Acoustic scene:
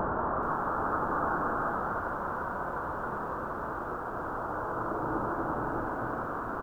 kitchen